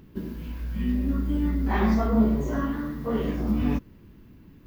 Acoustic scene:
crowded indoor